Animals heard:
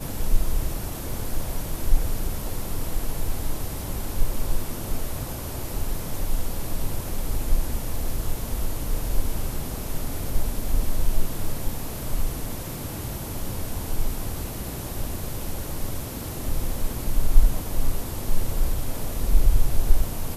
White-crowned Sparrow